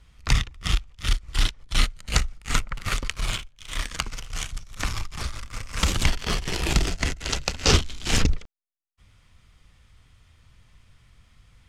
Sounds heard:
tearing